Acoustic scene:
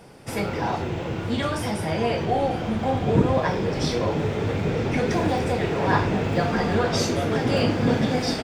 subway